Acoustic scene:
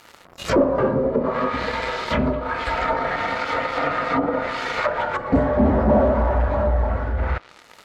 restroom